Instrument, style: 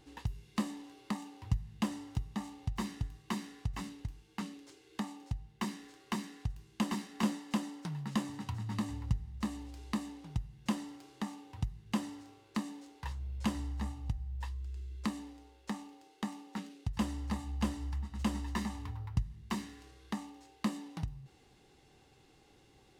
drum kit, rock